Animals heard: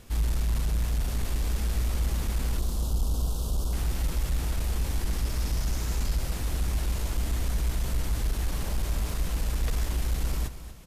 Northern Parula